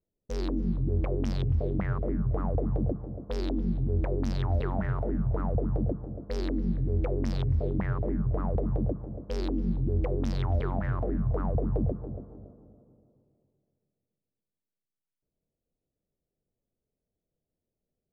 Dark, acidic drum & bass bassline variations with beats at 160BPM